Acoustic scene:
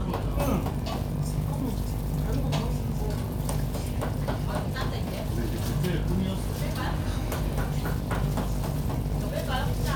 crowded indoor